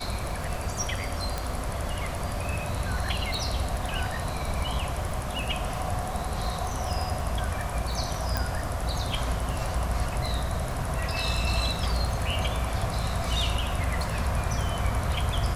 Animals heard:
American Robin, Gray Catbird, Red-winged Blackbird